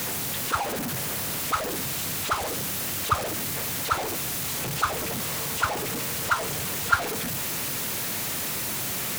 a stick (glass fiber) cuts the air